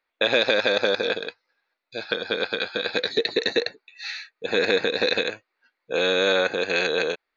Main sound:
laughter